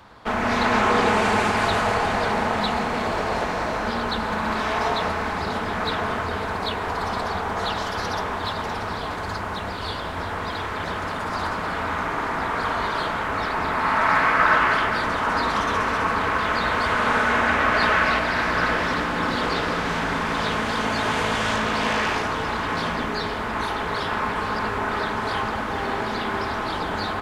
City ambience Cyprus Limassol 7A.M. hotel balcony XY mic
Recording made on 7A.M. at the hotel balcony on a fourth floor, facing outside towards the B1 road of Limassol, Cyprus.
Made with Roland R-26 built-in XY mics.